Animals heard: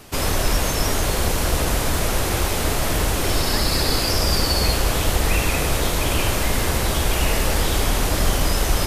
Black-headed Grosbeak, Hermit Warbler, Orange-crowned Warbler